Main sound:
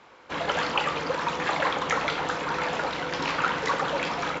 pump